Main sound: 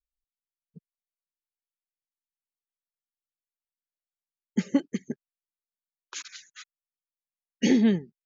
throat clearing